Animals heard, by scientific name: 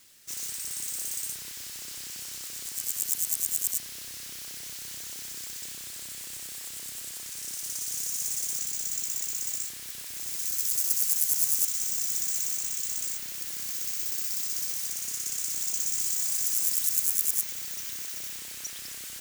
Pseudochorthippus parallelus